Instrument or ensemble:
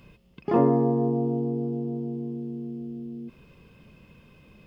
electric guitar